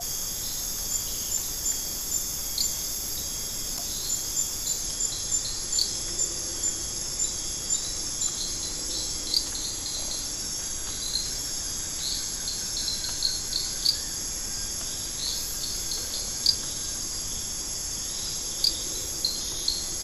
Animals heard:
Blue-crowned Trogon, Fasciated Antshrike, Hauxwell's Thrush